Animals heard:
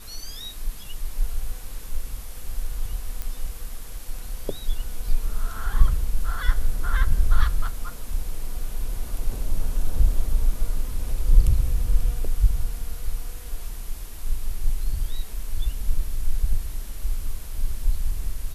Erckel's Francolin, Hawaii Amakihi